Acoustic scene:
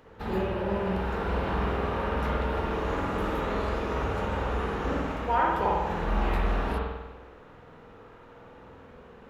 restaurant